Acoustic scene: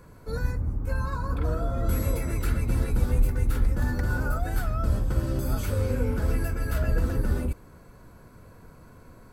car